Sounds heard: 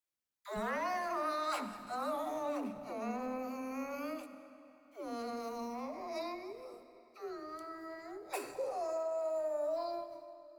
crying and sobbing, human voice